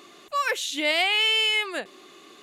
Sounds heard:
yell, shout, human voice